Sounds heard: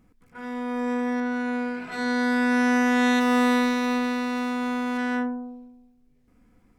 bowed string instrument, musical instrument, music